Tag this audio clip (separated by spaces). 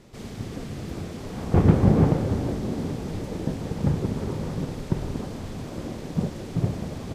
thunder field-recording rain storm nature thunderstorm berlin close-up